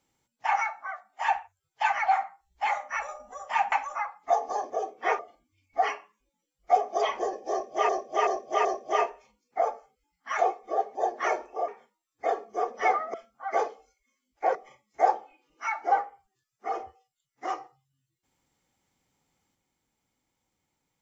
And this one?
Multiple dogs barking, recorded with zoomH6